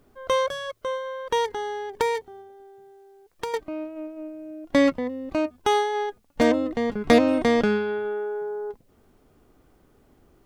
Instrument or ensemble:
acoustic guitar